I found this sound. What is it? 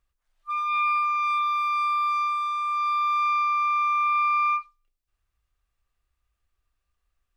Part of the Good-sounds dataset of monophonic instrumental sounds.
instrument::clarinet
note::D
octave::6
midi note::74
good-sounds-id::665